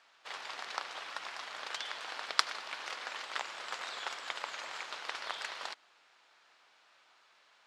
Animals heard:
Black-and-white Warbler, Blue-headed Vireo